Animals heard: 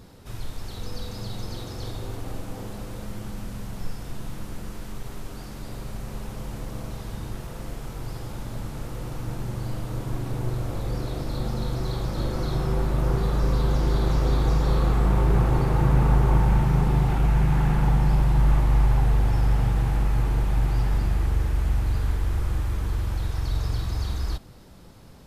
Ovenbird, Red-eyed Vireo